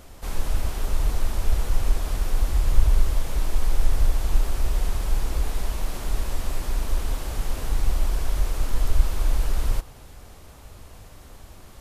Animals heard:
Red-breasted Nuthatch